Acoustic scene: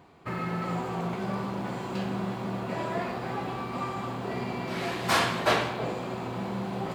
cafe